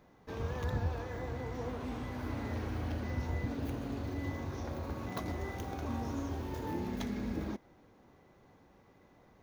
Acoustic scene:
street